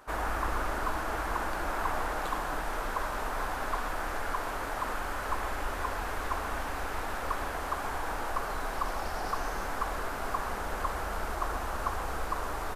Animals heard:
Black-throated Blue Warbler, Eastern Chipmunk